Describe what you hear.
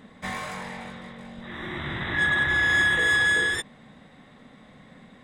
Some Soundscapes to scary your little sister or maybe for movies or games.
Used:
Kontakt 4, Roland JV1080, Kore Player, Alchemy Player, BS Engine, UVI Workstation, few
Samples from MusicRadar and WorldTune